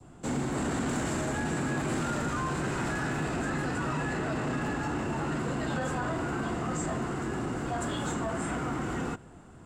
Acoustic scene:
subway